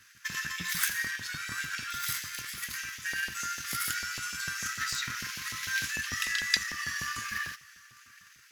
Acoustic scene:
restaurant